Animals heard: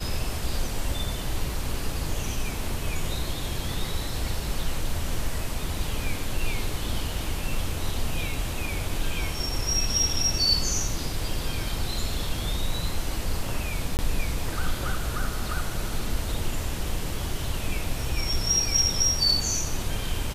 American Crow, Black-throated Green Warbler, Dark-eyed Junco, Eastern Wood pewee, Tufted Titmouse